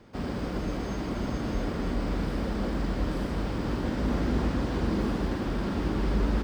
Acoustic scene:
residential area